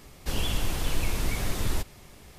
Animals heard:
Red-eyed Vireo